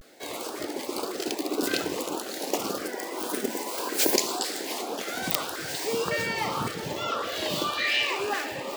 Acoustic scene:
residential area